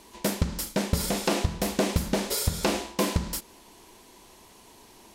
DL BA017 175
Original Drumloop at 175 bpm
acoustic, 175, beat, bpm